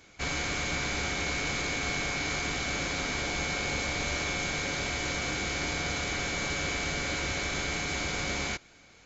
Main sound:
pump